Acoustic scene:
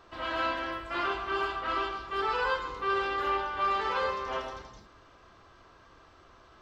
subway station